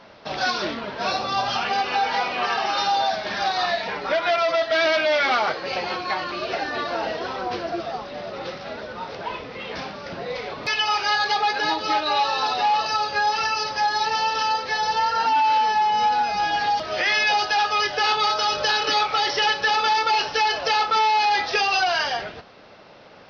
market banniata palermo ballarò vucciria background ambient voci urla
ballar, palermo, vucciria